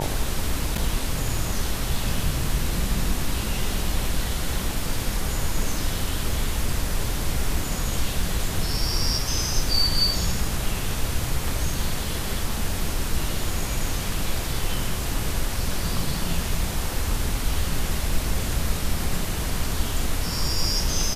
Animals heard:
Black-capped Chickadee, Black-throated Green Warbler